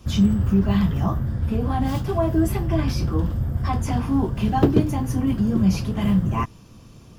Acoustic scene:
bus